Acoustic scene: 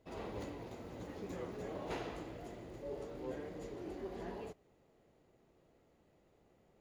crowded indoor